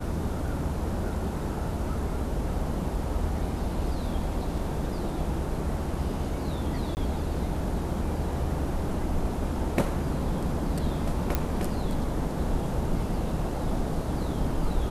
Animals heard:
American Crow, Red-winged Blackbird